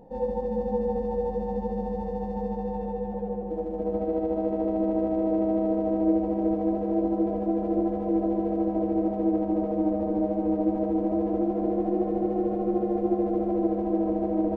Sirens of Amygdala
A strange wind blows through the city and the sound of distant sirens drifts in the air- part of my Strange and Sci-fi pack which aims to provide sounds for use as backgrounds to music, film, animation, or even games.
ambience, atmosphere, city, dark, electronic, music, processed, rhythmic, sci-fi, siren, space, strange, synth